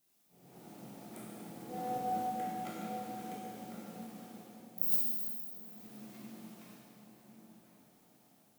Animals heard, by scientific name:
Odontura macphersoni